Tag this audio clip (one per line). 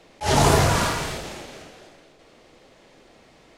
build
Magic
shield
spell
up
whoosh